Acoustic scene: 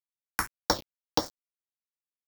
kitchen